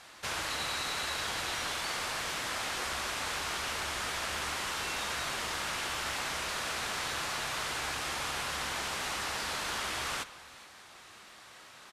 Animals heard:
Winter Wren